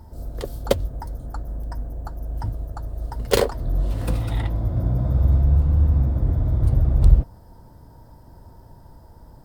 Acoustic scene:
car